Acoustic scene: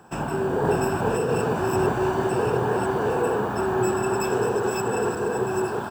residential area